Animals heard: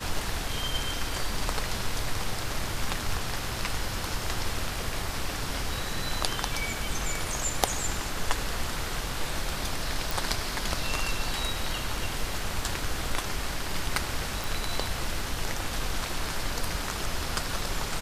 Black-throated Green Warbler, Blackburnian Warbler, Hermit Thrush, Ovenbird